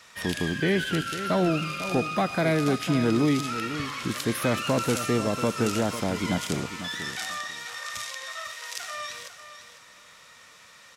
An audio incursion to the Rosia Montana gold mine where visitors are presented the galleries and at the same time an on the run interview is conducted. Sound work by Maria Balabas.